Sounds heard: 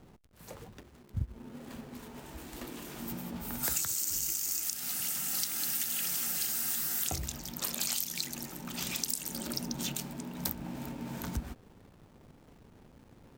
running water